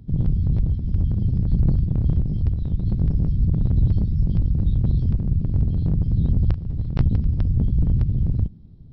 Low Rumble
Found while scanning band-radio frequencies.